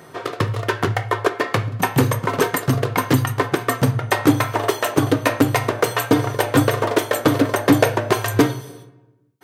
diffrent type of Percussion instrument of darbouka :
ayyoub/darij/fellahi/malfuf/masmudi-kibir/masmudi-sagir/rumba-.../Churchuna/Dabkkah/Daza/
130-bpm, percussion-loop, rubbish, loops